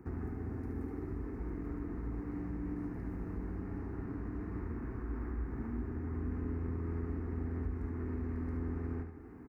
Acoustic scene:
car